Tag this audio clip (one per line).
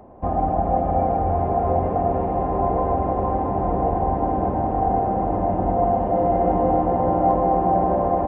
ambient
artificial
divine
dreamy
drone
evolving
multisample
pad
smooth
soundscape